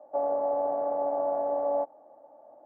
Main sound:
fan